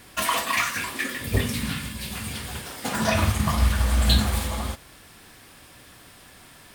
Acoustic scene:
restroom